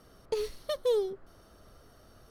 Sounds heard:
chuckle and chortle, giggle, laughter, human voice